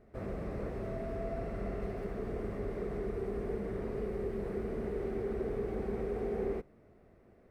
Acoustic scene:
subway